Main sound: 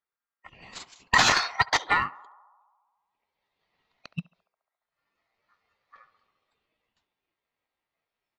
cough